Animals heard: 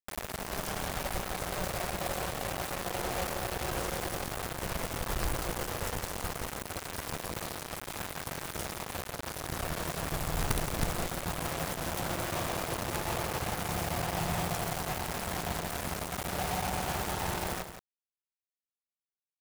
Black-capped Chickadee